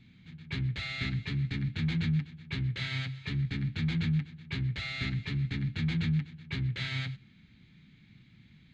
Short loopable crunchy guitar riff with added screechy bit. created in Samplitude, alas I have no real guitar!